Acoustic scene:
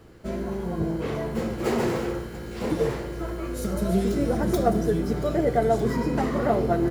crowded indoor